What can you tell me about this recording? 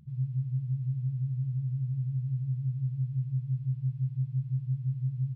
Detuned sine waves